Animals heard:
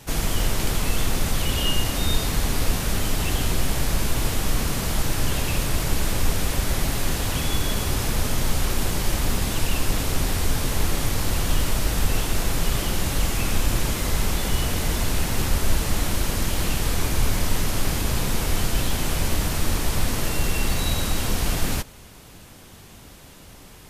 American Robin, Hermit Thrush, Red-eyed Vireo